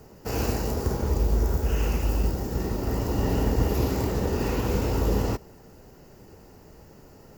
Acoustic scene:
elevator